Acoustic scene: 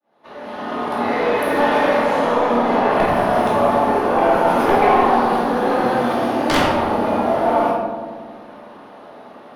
crowded indoor